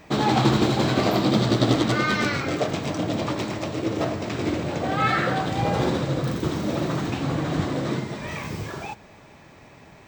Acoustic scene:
park